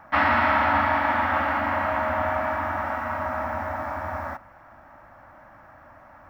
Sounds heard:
gong, percussion, musical instrument, music